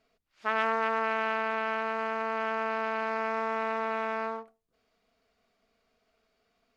overall quality of single note - trumpet - A3
Part of the Good-sounds dataset of monophonic instrumental sounds.
instrument::trumpet
note::A
octave::3
midi note::45
tuning reference::440
good-sounds-id::1329
single-note, multisample, good-sounds, neumann-U87, A3, trumpet